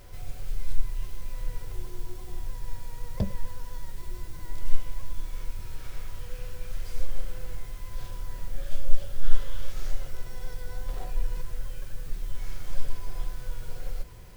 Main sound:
mosquito